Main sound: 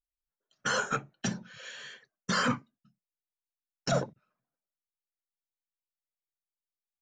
cough